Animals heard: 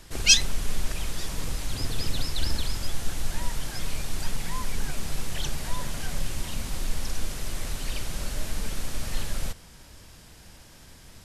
Hawaii Amakihi, House Finch